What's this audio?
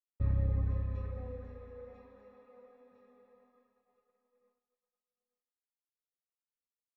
a soft, haunting chord with a bit of guitar
horror, digital, haunted, sci-fi